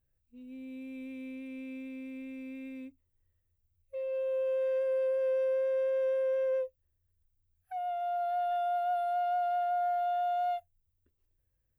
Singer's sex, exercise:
female, long tones